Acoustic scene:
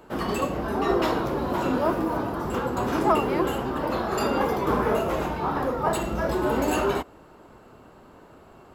restaurant